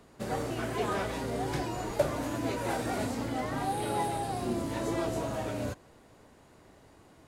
Barbaco Mercado Apan003
Restaurante de barbacoa en mercado de Apan Hidalgo. Mexican BBQ tipical restaurant in México.
bullicio, comiendo, eating, gente, hablando, people, Restaurant, Restaurante, talking, walas